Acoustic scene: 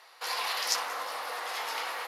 restroom